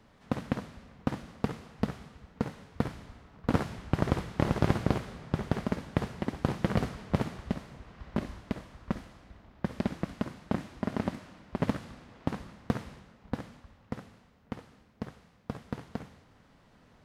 Fireworks in a small valley, over a lake. Many burst of fireworks, and their decay.